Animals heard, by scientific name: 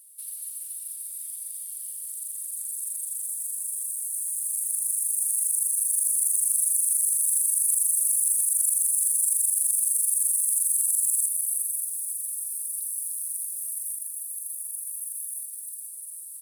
Tettigonia caudata